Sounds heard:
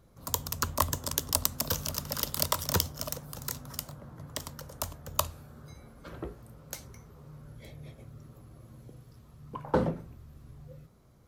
keyboard typing